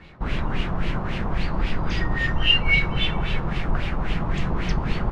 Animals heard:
Eastern Wood pewee, Hermit Thrush, Red-eyed Vireo